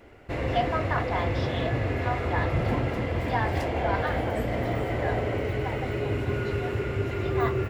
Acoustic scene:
subway